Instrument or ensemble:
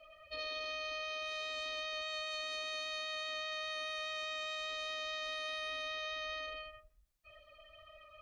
violin